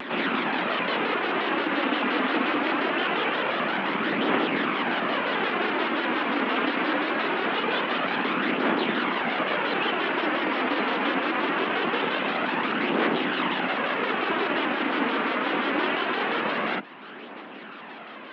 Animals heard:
Black-throated Green Warbler, Ovenbird, Red-eyed Vireo